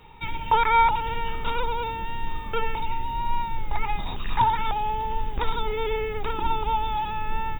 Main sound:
mosquito